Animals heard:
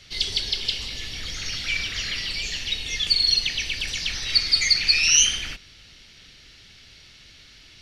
Apapane, Iiwi, Omao